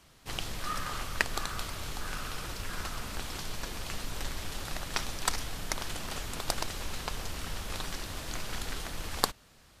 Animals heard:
American Crow